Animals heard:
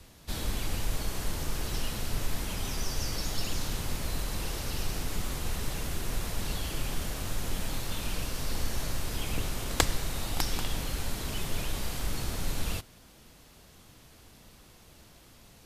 Black-throated Blue Warbler, Chestnut-sided Warbler, Ovenbird, Red-eyed Vireo, Winter Wren